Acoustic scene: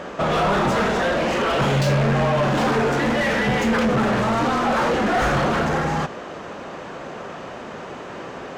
crowded indoor